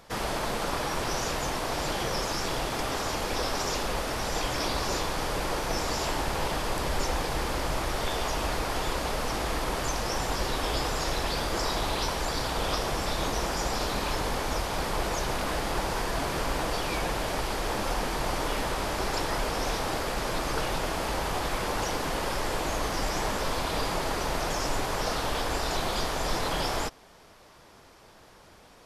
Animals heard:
Cabanis's Wren